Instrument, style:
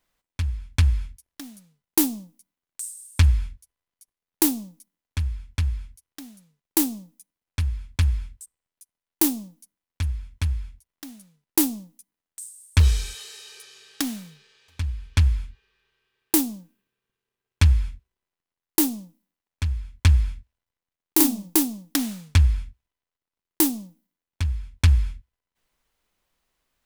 drum kit, rock